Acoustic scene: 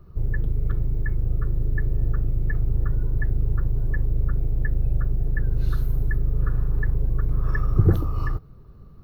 car